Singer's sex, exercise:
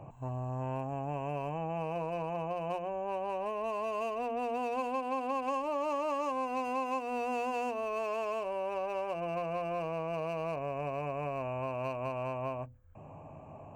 male, scales